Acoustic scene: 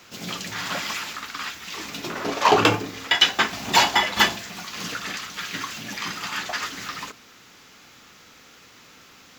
kitchen